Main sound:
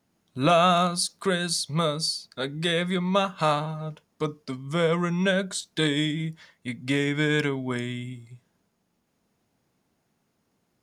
sigh